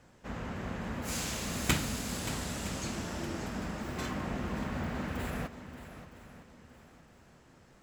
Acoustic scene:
subway